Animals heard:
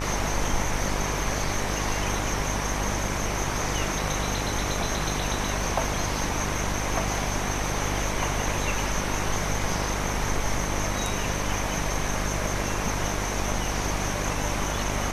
African Bare-eyed Thrush